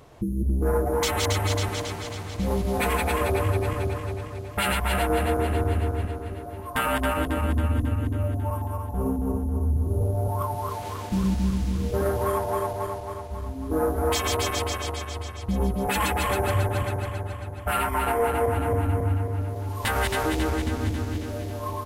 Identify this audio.
This is used by fliter of a vst BP 48 FX using a sharp nice smoothing synth sound
Acoustic, Bass, Beat, Celtic-Harp, Drum, Drums, Ethnic, Faux, Funk, Guitar, Harp, Hit, Japanese, Koto, Loop, Melody, Music, Nylon, Plucked, Rhythm, Snare, Snickerdoodle, String, Strings